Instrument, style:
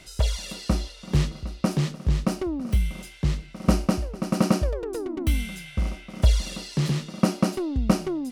drum kit, neworleans